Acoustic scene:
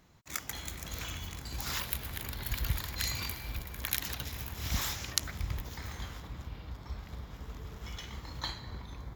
park